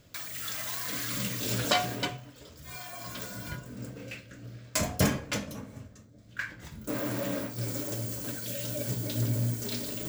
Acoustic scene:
kitchen